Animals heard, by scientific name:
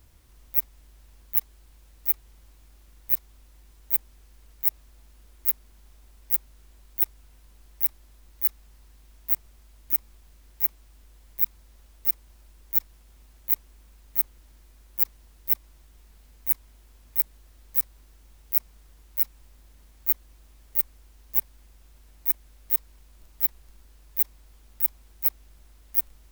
Phaneroptera nana